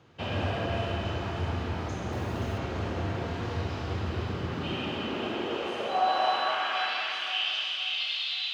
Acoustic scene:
subway station